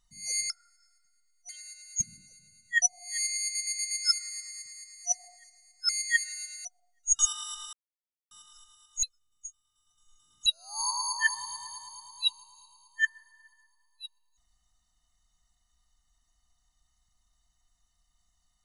Alien Birds singing in a summer forest of Zeta 2 Reticulum 4 - Home Planet of the Greys with Earth-like atmosphere and nature. Another seamless ambient loop I made back in 2013 with Alien Artifact.
Some inspirational and detailed information on the Zeta Reticuli Home System of the Greys which I found on the net:
alien, alien-artifact, ambience, ambient, atmosphere, birds, forest, loop, sci-fi, seamless, space, synth, vst